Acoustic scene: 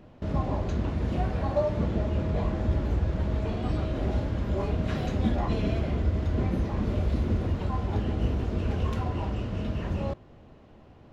subway